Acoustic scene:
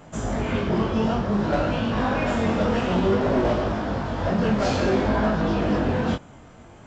subway station